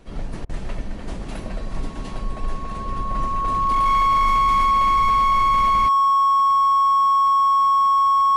Diesel Locomotive moving-20 cars-whistle blast
Diesel locomotive moving rather slowly with whistle. About 20 cars in tow. Whistle blows nearby and in distance.